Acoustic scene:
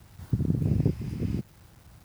park